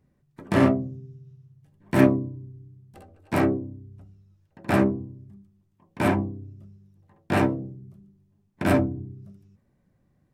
Concrete Cello 09 Arco Slams 02
The "Concrete Cello" pack is a collection of scraping, scratchy and droning improvisations on the cello focussing on the creation of sounds to be used as base materials for future compositions.
They were originally recorded in 2019 to be used in as sound design elements for the documentary "Hotel Regina" by director Matthias Berger for which I composed the music. Part of the impetus of this sampling session was to create cello sounds that would be remiscent of construction machines.
You can listen to the score here :
These are the close-micced mono raw studio recordings.
Neumann U87 into a WA273 and a RME Ufx
Recorded by Barbara Samla at Studio Aktis in France
imitation, instrument, sound, Cello, score, ponticello, string, object, bow, film, concrete, motor, design, sul, mono, raw, quartet, scrape, objet-sonore